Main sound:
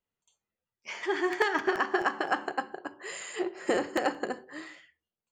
laughter